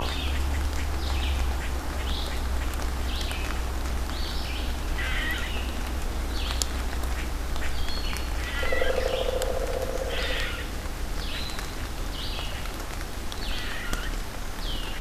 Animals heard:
Pileated Woodpecker, Red-eyed Vireo, Unknown Mammal